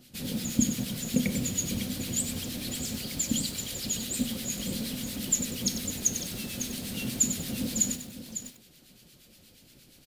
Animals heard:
Mouse-colored Penduline-Tit